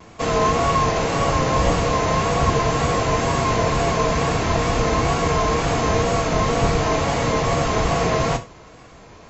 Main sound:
fan